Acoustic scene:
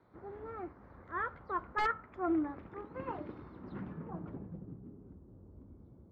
park